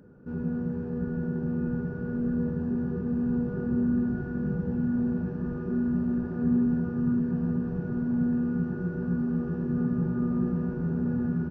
LAYERS 023 - Industrial drone-73
I took for this sound 4 different machine sounds: a wood milling machine, a heavy bulldozer sound, a drilling machine and some heavy beating sounds with a hammer. I convoluted the four sounds to create one single drone of over one minute long. I placed this sound within Kontakt 4 and used the time machine 2 mode to pitch the sound and there you have the Industrial drone layer sound. A mellow drone like soundscape... suitable as background noise. Created within Cubase 5.
drone, industrial, soundscape, background, multisample